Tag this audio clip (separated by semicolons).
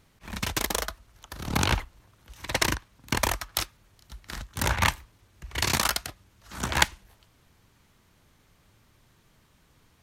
Spiral; Notebook; SFX